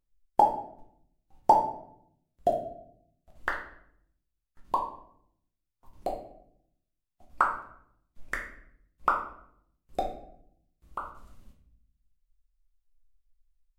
BUBBLES POPPING
Raw sound
I made some popping noises recorded them with Stereo Matched Oktava MC-012 Cardioid Capsule XY Array.
bubble, cartoon, environmental-sounds-research, field-recording, human-sound, sound-effect